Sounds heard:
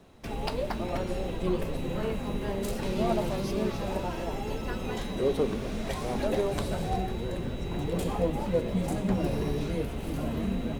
chatter, crowd, conversation, human group actions, speech, human voice